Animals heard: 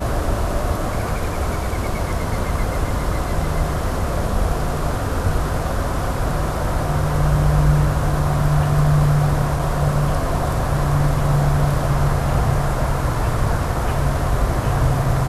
Mourning Dove